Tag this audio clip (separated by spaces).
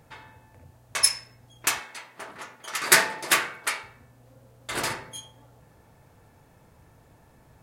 metal-door Locker door metallic